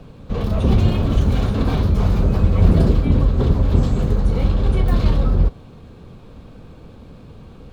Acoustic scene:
bus